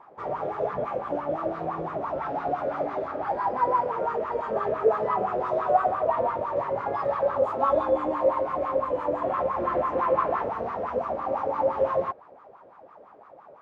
Musikmesse 2011 Walkaround
Binaural recording during a short walk-around at Musikmesse 2011. Recording chain - Panasonic wm-61a capsules - Edirol R09-HR recorder.
binaural, crowd, live, music, musikmesse, trade-show